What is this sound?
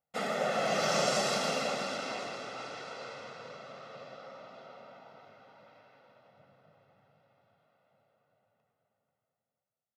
Recorded at Birmingham Airport on a very windy day.